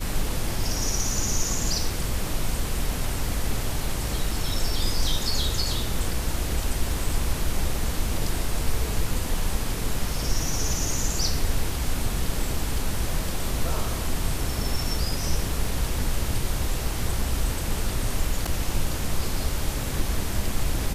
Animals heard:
Black-throated Green Warbler, Canada Geese, Northern Parula, Ovenbird